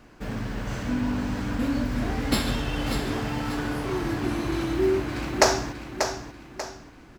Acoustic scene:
cafe